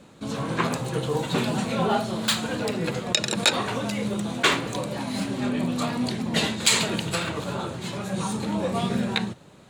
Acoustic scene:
restaurant